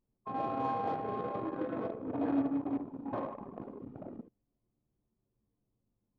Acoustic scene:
subway station